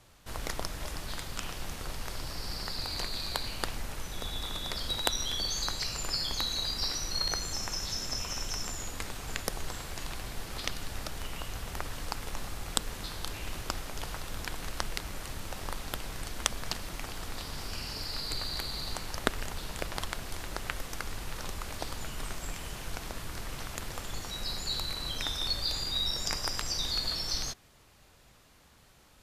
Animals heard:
Blackburnian Warbler, Pine Warbler, Scarlet Tanager, Winter Wren